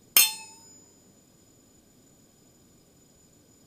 Dings with a pot of water
water, bright, ring, metal, gong